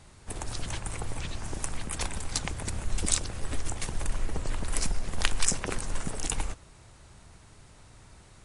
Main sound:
footsteps